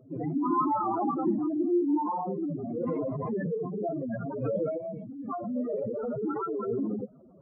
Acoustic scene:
restaurant